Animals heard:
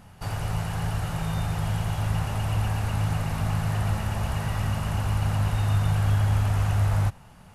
Brown-headed Cowbird, Northern Flicker